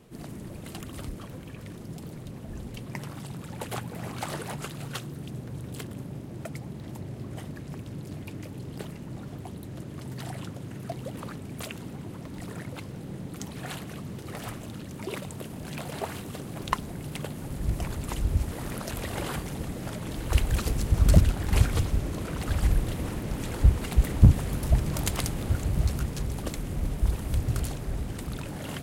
Wind can sometimes play havoc with recording --- BUT, with some luck you can get good wind recordings. Here is a recording of lake waves lapping at the short of a small lake in southern Illinois. This particular day, the winds were blowing steady out of the south at 25 miles an hour, with gusts even higher.
Recording made with my trusted Zoom H4N recorder, using its built-in microphones. Of course a foam wind-screen made this recording listenable. Without the foam wind-screen the recording would simply have been an obnoxious, unintelligable roar!
Also, since the waves were so loud to begin with, I did not have to crank the recording gain real high -- I had the gain only on 65 for this recording.